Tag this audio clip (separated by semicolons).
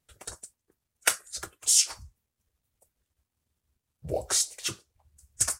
monster; creature; space; weird; gabber; clicking; bug; Insectoid